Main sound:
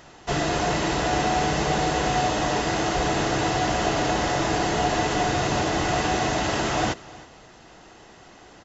fan